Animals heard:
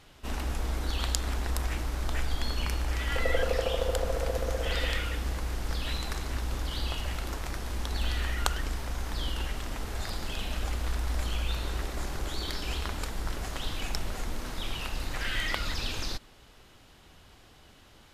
Ovenbird, Pileated Woodpecker, Red-eyed Vireo, Unknown Mammal